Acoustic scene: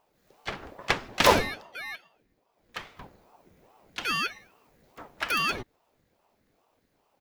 kitchen